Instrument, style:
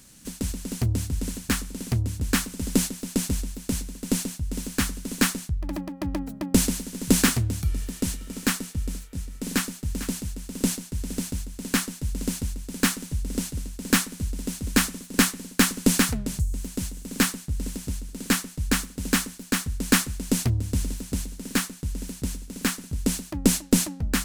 drum kit, latin